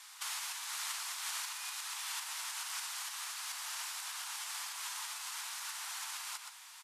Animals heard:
Hermit Thrush